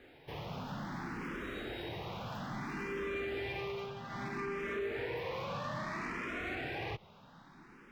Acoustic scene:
subway station